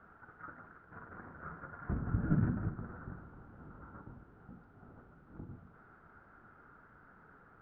Huge thunder was recorded on 30th-31st of July, nighttime in a thunderstorm occured in Pécel,
Hungary.
player.
field-recording, rainstorm, thunder, thunderstorm, weather